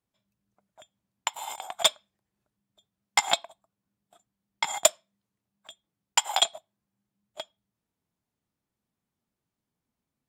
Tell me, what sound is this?
ceramic pot small clay jar lid open close
ceramic, clay, close, jar, lid, open, pot, small